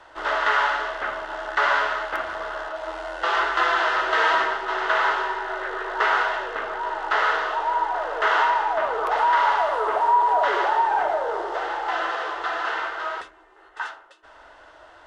A sound that can be used for a getaway scene.